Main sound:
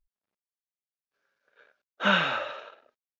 sigh